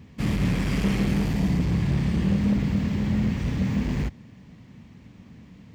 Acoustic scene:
street